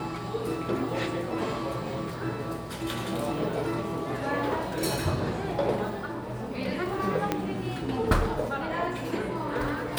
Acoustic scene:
cafe